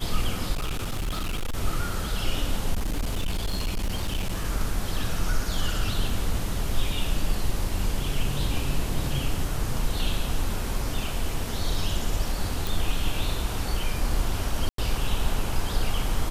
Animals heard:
American Crow, Northern Parula, Red-eyed Vireo